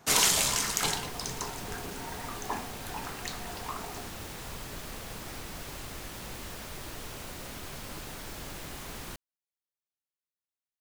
turning off tub
sound, class, intermediate